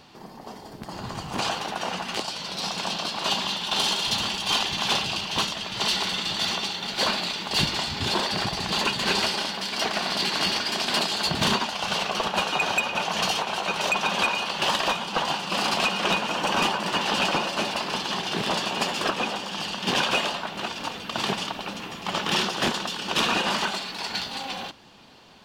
Trolley empties slower
Walking along an uneven Pavement with a Metal Shopping Trolley containing Bottles and Cans for re.cycling.
Bottles, Cans, Noisy